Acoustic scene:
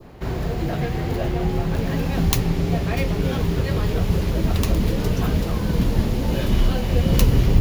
bus